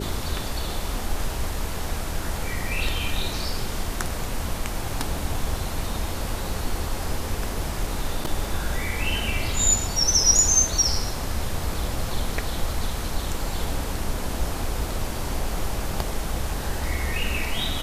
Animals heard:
Brown Creeper, Ovenbird, Swainson's Thrush, Winter Wren